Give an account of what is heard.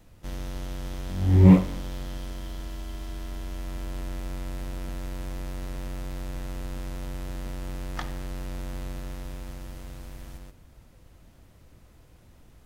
An emulation of a light saber from the movie Star Wars. Made by timestretching and reversing several cello samples. The background hum is a low pitched square wave generated by the 3xOsc in FL Studio. At the beginning, the lightsaber is switched on. That sound was made by lightly clicking two drumsticks together. I will upload that sample soon.